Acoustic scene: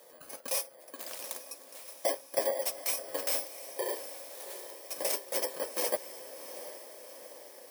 kitchen